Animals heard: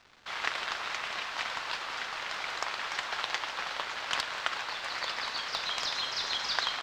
Ovenbird